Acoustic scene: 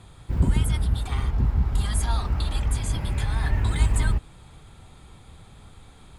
car